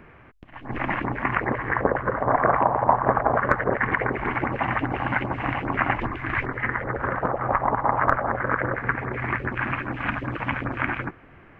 A small recording of a pot with spaghetti noodles boiling inside. This version is used with a wah and phaser effect to make it sound similar to a washing machine.